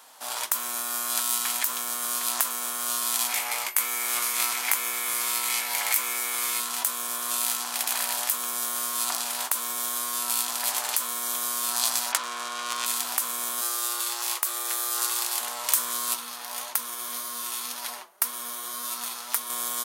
Jacob's ladder (electricity)
Recorded with a Zoom H2n in Washington state. Perfect for science fiction sfx.